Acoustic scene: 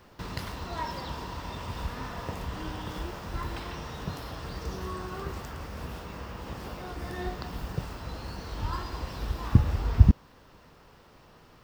residential area